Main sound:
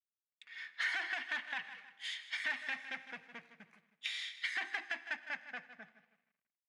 laughter